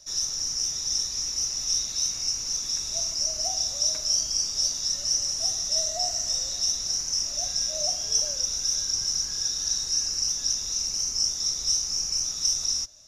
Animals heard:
Black-faced Antthrush, Fasciated Antshrike, Grayish Mourner, Piratic Flycatcher, Pygmy Antwren